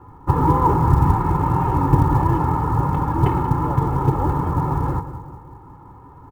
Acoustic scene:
residential area